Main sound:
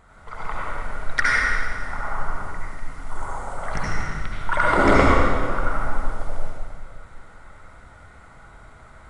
waves